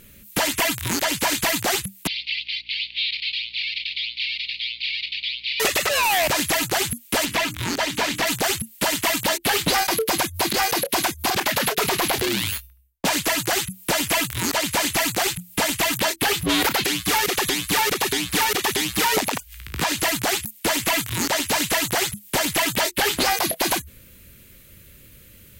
Comically typical 'FM From B' type wubs at 142 BPM
made for my 2019 track 'Knobhead' with Serum